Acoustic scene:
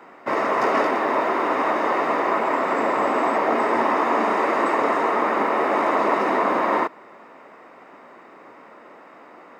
street